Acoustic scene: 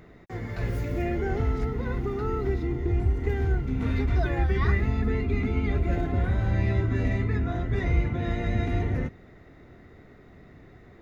car